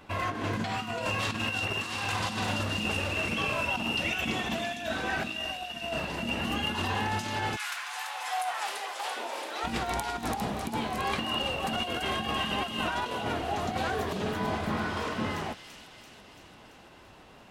Protests in Chile 2019 Group of protesters throwing stones at the police